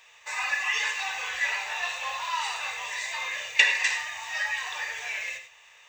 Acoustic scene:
restaurant